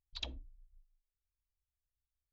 Sounds like a cartoonish TV turning off. Anyway some click noise processed with Vocoder. The click was accidentally recorded with a headset mic.
cartoonish, electric, noise, television, turn-off, tv